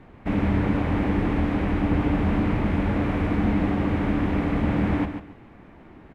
170714 StLFerry Underway Deck R
On deck aboard a Baltic Sea car ferry bound from Rostock/Germany to Trelleborg/Sweden. It is late evening, and the ferry is cruising clear of the harbor into the open sea. The recording features the ambient noise on deck, mainly the drone of the ship and it's diesels, some sea in the background, and the occasional door opening and closing.
Recorded with a Zoom H2N. These are the REAR channels of a 4ch surround recording. Mics set to 120° dispersion.
Baltic, cruise, drone, ferry, field-recording, large, maritime, ocean, rear, sea, ship